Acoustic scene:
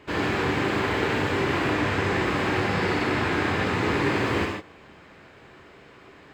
subway station